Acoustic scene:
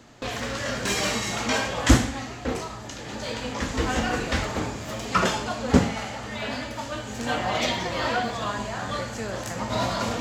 cafe